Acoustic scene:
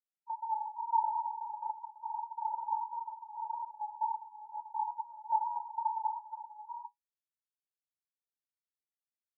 crowded indoor